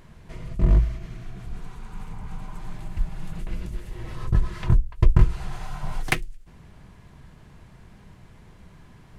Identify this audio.
rustle.box-changes 1
recordings of various rustling sounds with a stereo Audio Technica 853A
box, break, cardboard, crash, tension